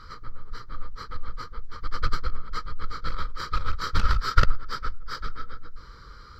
Panicked Breathing
breathing, creepy, disturbing, evil, ghost, ghostly, haunting, horror, panicked, panicked-breathing, scary